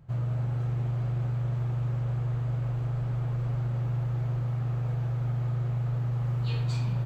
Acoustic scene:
elevator